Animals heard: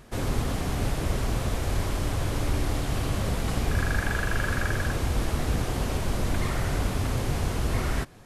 Red-bellied Woodpecker, unidentified bird